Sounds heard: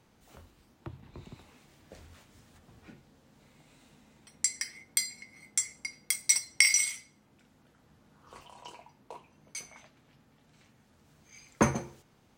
cutlery dishes, footsteps